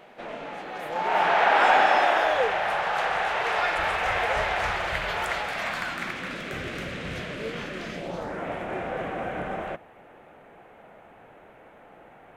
Football-match Crowd Cheer Ambience .stereo
Starts and builds with a cheer that is rather distant.
Recording of the football game at Wimbledon Stadium, sitting in the upper stands so the main body of the cheering crowd is rather distant leading to some losses in the high frequency bands.
Recorded in stereo with spaced A/B Omni
soccer, cheers, fans, shouting